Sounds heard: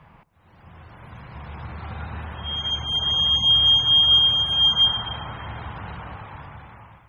squeak, vehicle